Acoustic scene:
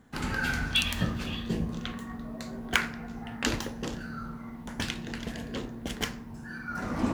elevator